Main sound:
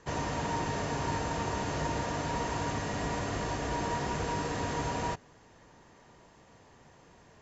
fan